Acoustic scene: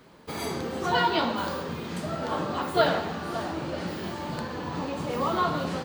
crowded indoor